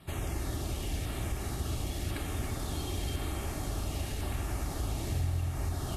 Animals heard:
Black-capped Chickadee